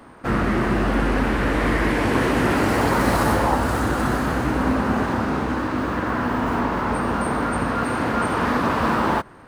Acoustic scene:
residential area